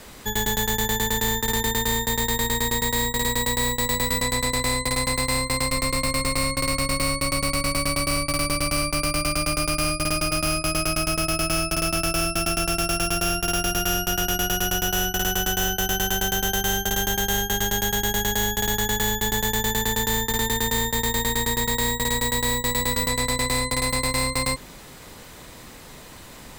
Pitch Paradox UpBeat
This is an example of the 'pitch paradox' with rhythm, listen to the rising pitch, and it seems to keep rising forever, which is impossible, hence the paradox :)